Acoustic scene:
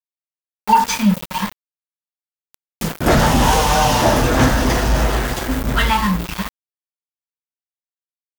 elevator